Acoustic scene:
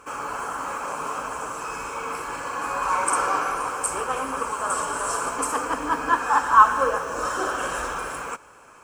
subway station